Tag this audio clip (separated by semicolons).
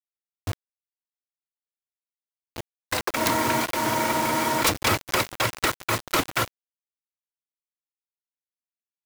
paper; print; printer